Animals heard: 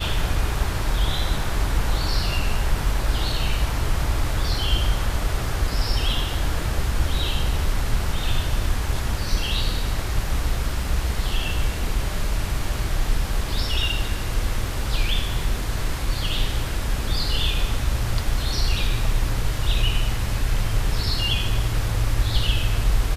Red-eyed Vireo